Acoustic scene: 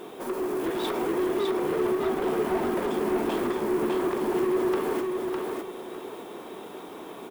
park